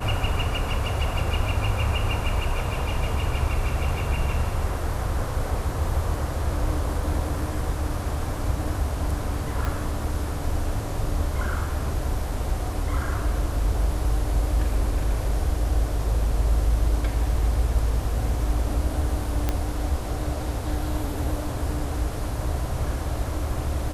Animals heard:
Northern Flicker, Red-bellied Woodpecker